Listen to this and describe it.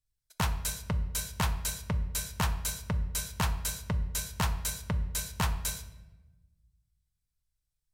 Dance Beat
I hope this is usable.
Made in FL Studio 12.
Tempo: 120bpm.
electro, loop, drums, beat